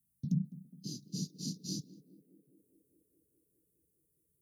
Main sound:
sniff